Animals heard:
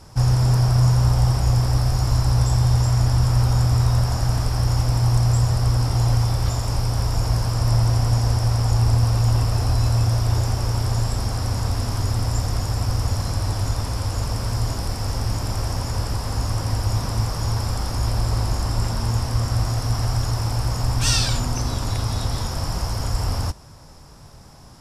Black-capped Chickadee, Gray Catbird